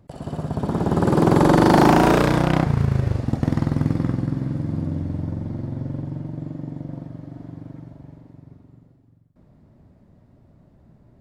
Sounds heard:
motorcycle, motor vehicle (road), vehicle